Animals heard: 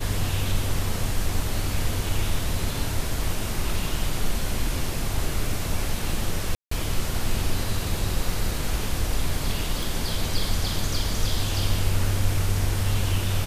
Ovenbird, Red-eyed Vireo